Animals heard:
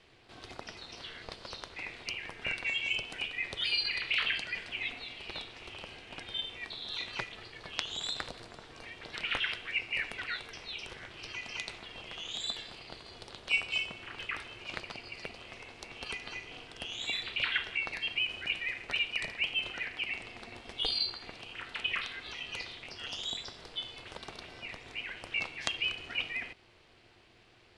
Apapane, Iiwi, Omao, Red-billed Leiothrix